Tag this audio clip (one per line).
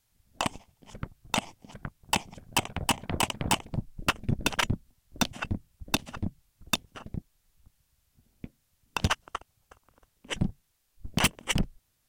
perception
contact-mic
ambient